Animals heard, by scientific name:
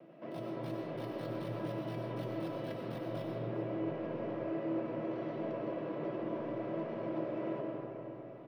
Pholidoptera aptera